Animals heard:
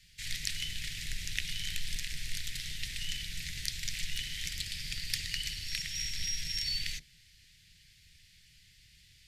Black-throated Green Warbler, Pine Warbler, Unknown